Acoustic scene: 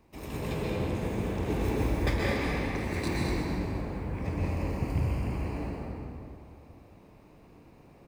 residential area